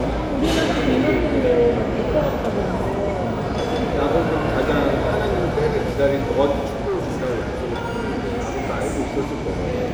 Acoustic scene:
crowded indoor